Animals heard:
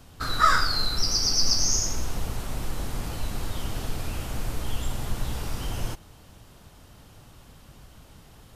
American Crow, Black-throated Blue Warbler, Black-throated Green Warbler, Scarlet Tanager